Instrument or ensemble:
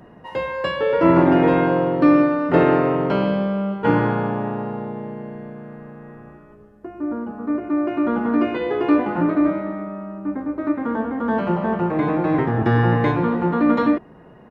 solo piano